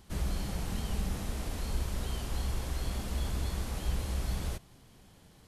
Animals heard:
American Goldfinch